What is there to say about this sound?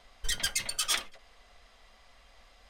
Painful metal squeaks shaking a rickety shelf.
grind, high-pitched, metal, rickety, rustle, shake, squeak, squeeks